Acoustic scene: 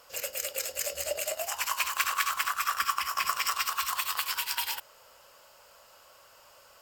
restroom